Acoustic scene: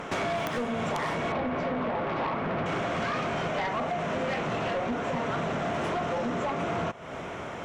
subway